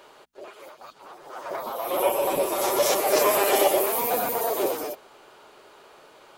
space fart
A highly distorted flatulation sound done with the mouth (mouth fart)
distorted, human, flatulation